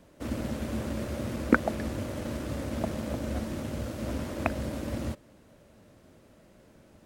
Quiet bubbling and groaning on an empty stomach.
body, bubble, digestion, groan, gurgle, guts, human, intestines, liquid, stomach